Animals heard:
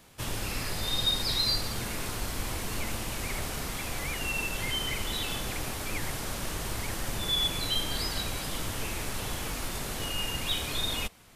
Black-headed Grosbeak, Hermit Thrush